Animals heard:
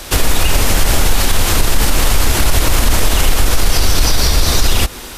Chestnut-sided Warbler